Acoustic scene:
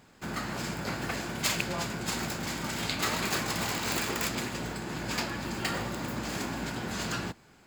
cafe